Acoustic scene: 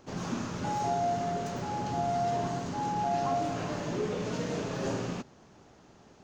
subway station